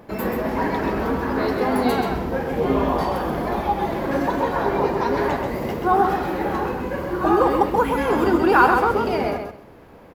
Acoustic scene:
crowded indoor